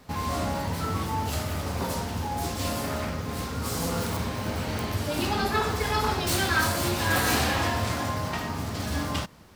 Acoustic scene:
cafe